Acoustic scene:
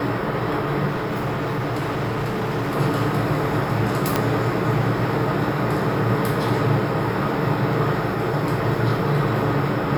elevator